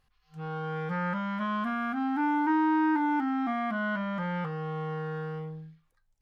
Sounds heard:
wind instrument and woodwind instrument, musical instrument, music